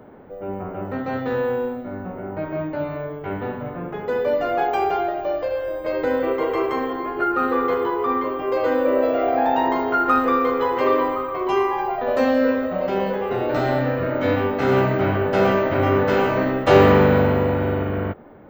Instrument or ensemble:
solo piano